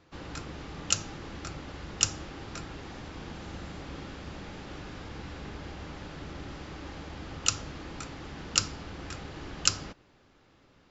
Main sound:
valve